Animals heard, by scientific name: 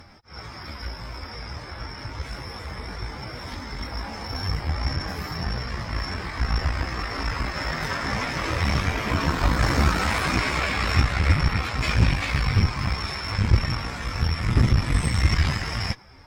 Truljalia hibinonis